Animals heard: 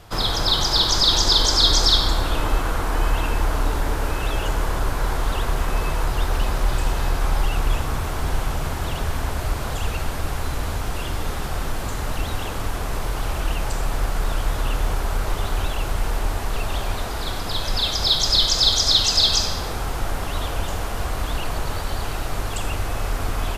Dark-eyed Junco, Ovenbird, Red-breasted Nuthatch, Red-eyed Vireo